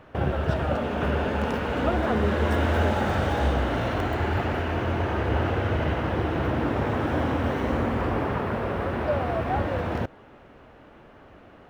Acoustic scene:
street